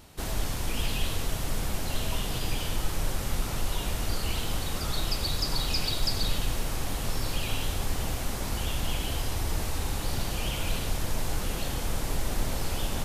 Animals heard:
Ovenbird, Red-eyed Vireo